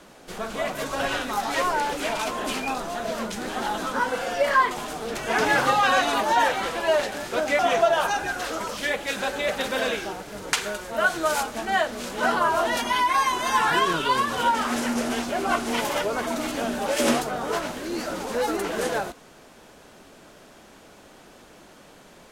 market ext clothing covered alley Palestine busy crowd arabic walla and sandy steps3 Gaza 2016
market, busy, walla, clothing, Palestine